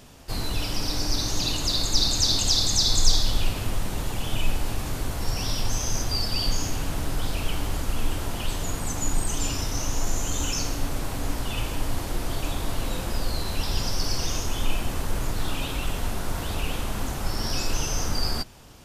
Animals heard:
Black-throated Blue Warbler, Black-throated Green Warbler, Blackburnian Warbler, Northern Parula, Ovenbird, Red-eyed Vireo